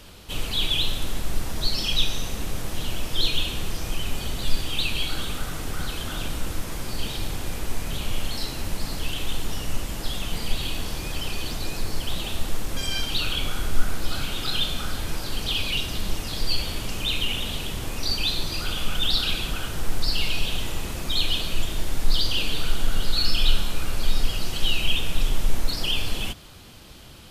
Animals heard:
American Crow, Blue Jay, Red-eyed Vireo